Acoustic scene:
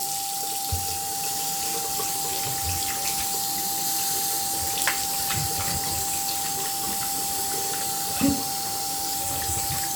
restroom